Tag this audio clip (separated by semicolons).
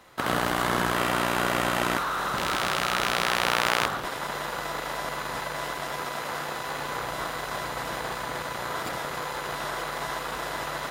electromagnetic; abstract; soundscape; field-recording; noise